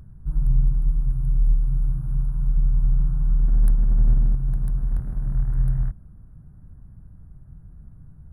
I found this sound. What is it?
Bass shape made with a 3 OSC.
Fx filters: Echo, reverb.
"Crisp" effects are my current ASIO bugs with gives a special effect.